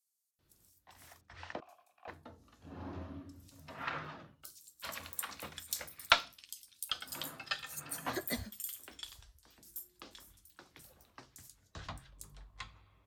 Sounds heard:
door open close, footsteps, keychain, wardrobe drawer open close